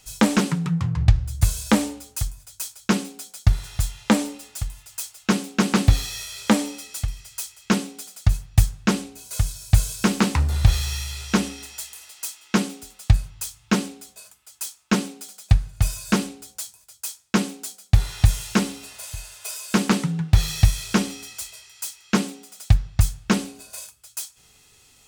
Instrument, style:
drum kit, rock